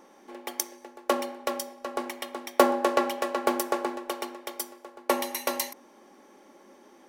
Loop - Night Run
Simple Percussion Loop